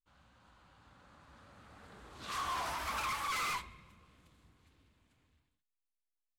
Passenger car braking on asphalt, tyres screeching // Henkilöauto, jarrutus asfaltilla, renkaat ulvovat
Nopea lähestyminen asfaltilla, jarrutus lähellä renkaat ulvoen.
Paikka/Place: Suomi / Finland / Lohja
Aika/Date: 1998